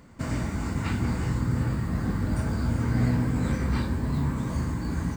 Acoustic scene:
residential area